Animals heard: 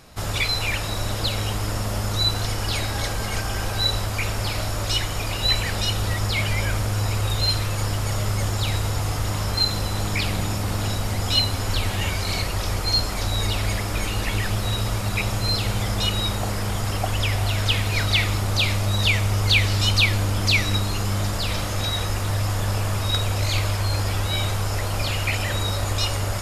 Black-backed Puffback